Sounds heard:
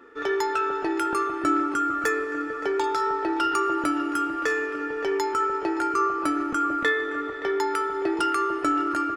mallet percussion, percussion, musical instrument, music